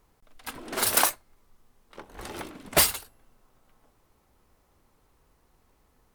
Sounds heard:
cutlery and silverware, domestic sounds and home sounds